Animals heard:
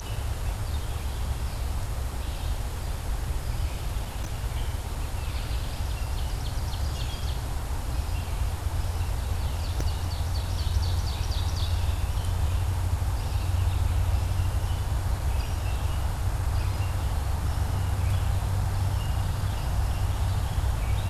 Ovenbird, Red-eyed Vireo